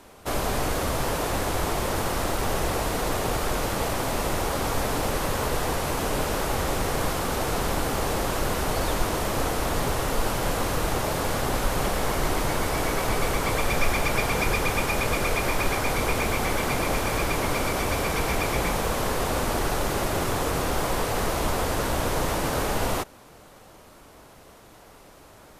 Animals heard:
Northern Flicker